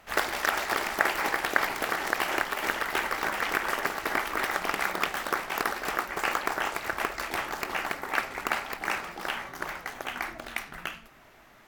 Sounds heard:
applause, human group actions